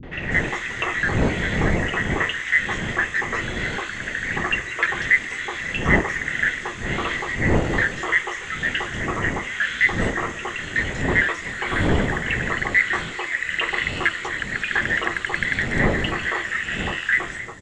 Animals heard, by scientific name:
Boana bischoffi, Boana faber, Dendropsophus nahdereri, Leptodactylus latrans, Physalaemus cuvieri, Scinax perereca, Sphaenorhynchus surdus